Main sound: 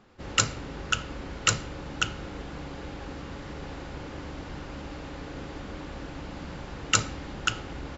valve